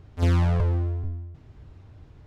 Picking some up
sound, game, effects